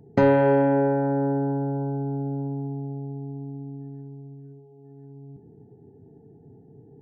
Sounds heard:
acoustic guitar, guitar, plucked string instrument, musical instrument, music